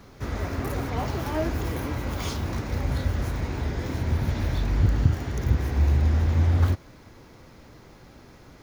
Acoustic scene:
street